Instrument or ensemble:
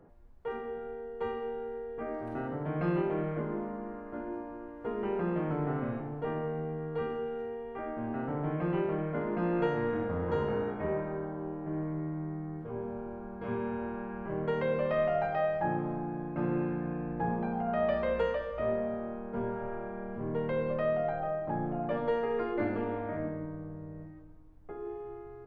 solo piano